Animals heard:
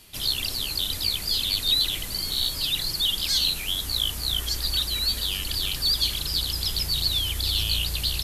Eurasian Skylark, Hawaii Amakihi